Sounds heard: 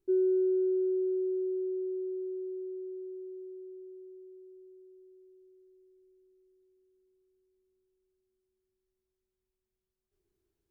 mallet percussion, percussion, musical instrument, music